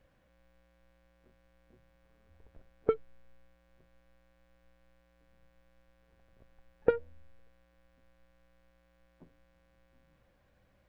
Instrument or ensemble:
electric guitar